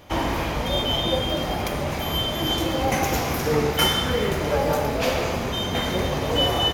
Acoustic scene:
subway station